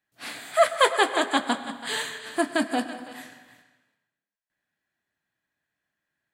Female Evil Laugh 2
Female laughs with delay and reverb
Recordists Peter Brucker / recorded 4/17/2018 / condenser microphone / edited in Logic Pro X / performer E. Jones
ghosts, laughing, sinister, voice